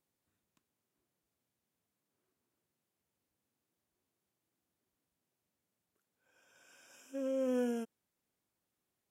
Male yawning using a Zoom H6 with an XY mic and a foam screen and tripod in a controlled bedroom with tiled floors. Recorded standing in front of the recorder. Recorded for a school project for a SFX library.